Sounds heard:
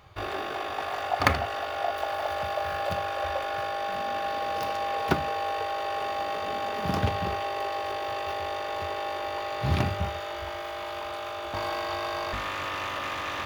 coffee machine, wardrobe drawer open close